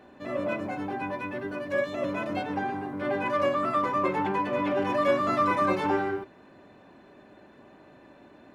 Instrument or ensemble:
accompanied violin